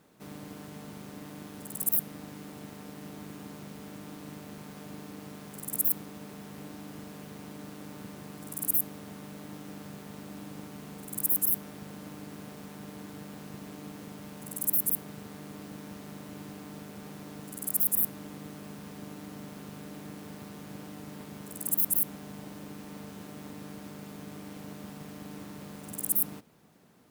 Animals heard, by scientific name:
Albarracinia zapaterii